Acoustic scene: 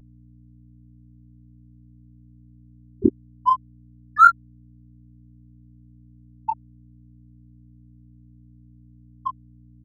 park